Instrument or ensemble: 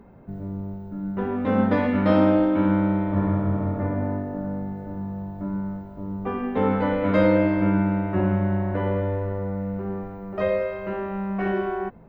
solo piano